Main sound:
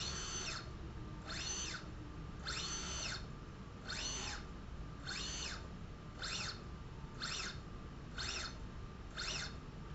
slide rail